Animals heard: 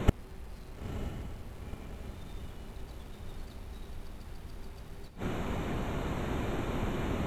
Black-throated Blue Warbler, Hermit Thrush, Winter Wren